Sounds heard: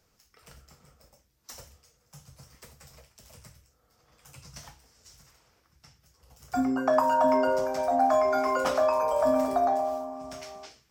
keyboard typing, phone ringing